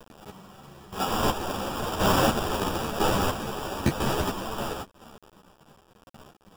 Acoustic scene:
restroom